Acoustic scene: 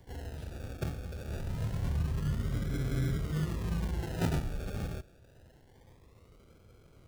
bus